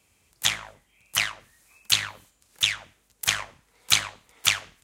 elastic booinnng
Weird sound made with a rubber band
elastic, notes, rubber-band, strange, weird